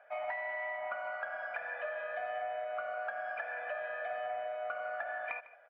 Creepy Lullaby, A
I created a music box sampler and played an improvisation of Brahms' "Wiegenlied", used a megaphone plugin and added a bunch of reverberation to create this creepy aesthetic.
An example of how you might credit is by putting this in the description/credits:
Originally created on 26th November 2017 with Kontakt and Cubase.
box, brahms, childlike, evil, haunted, horror, spooky, Spooly